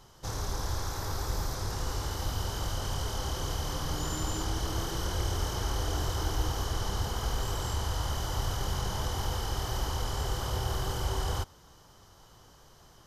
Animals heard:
Cedar Waxwing